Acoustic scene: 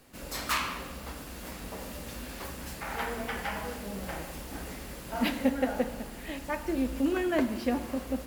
restaurant